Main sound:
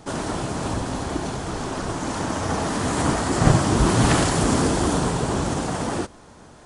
waves